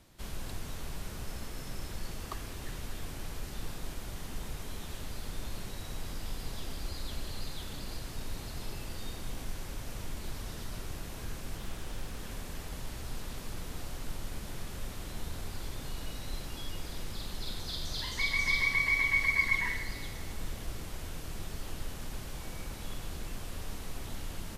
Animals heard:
Common Yellowthroat, Hermit Thrush, Ovenbird, Pileated Woodpecker, Red-eyed Vireo, Winter Wren